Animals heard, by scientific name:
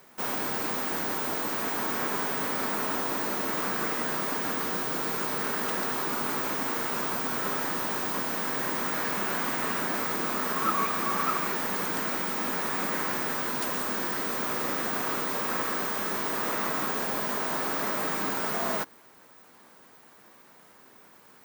Chorthippus eisentrauti